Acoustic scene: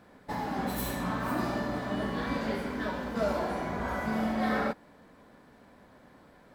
crowded indoor